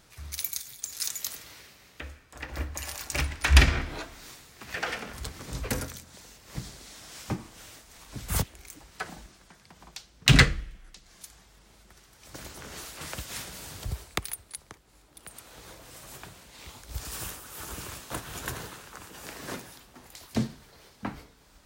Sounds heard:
door open close, footsteps, keychain